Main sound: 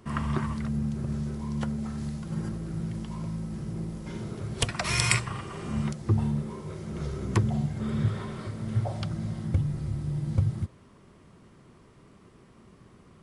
beep or bleep